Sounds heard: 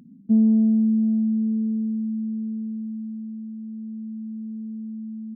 bass guitar, guitar, plucked string instrument, musical instrument, music